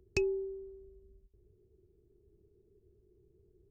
SanzAnais 67 G3 doux prc
a sanza (or kalimba) multisampled
african, kalimba, sanza